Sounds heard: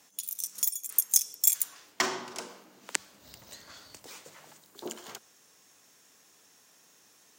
door open close, keychain